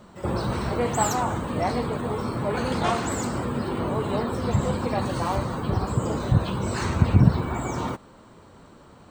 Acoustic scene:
park